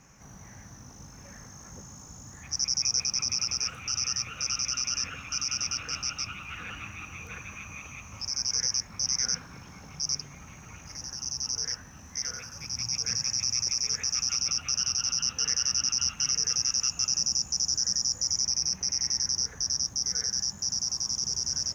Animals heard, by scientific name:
Svercus palmetorum